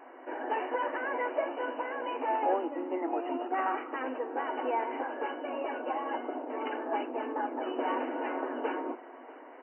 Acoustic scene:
car